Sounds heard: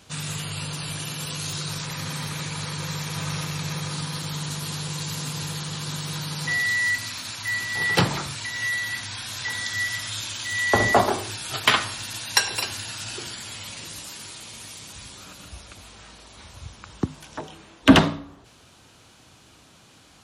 running water